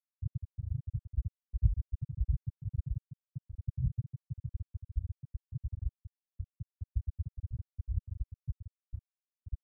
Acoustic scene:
park